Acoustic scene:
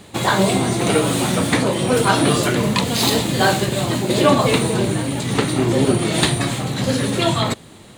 crowded indoor